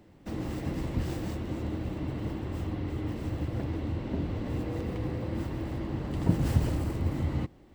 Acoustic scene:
car